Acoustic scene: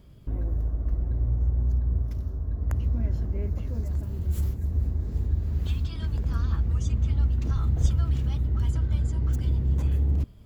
car